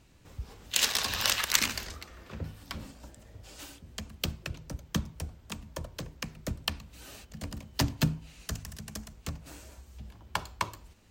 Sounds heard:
keyboard typing